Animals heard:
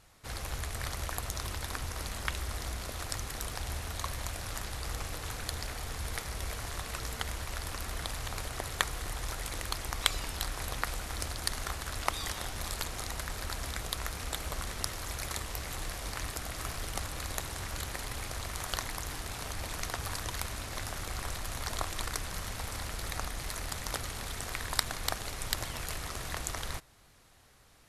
Yellow-bellied Sapsucker